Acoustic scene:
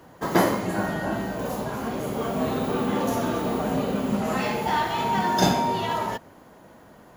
cafe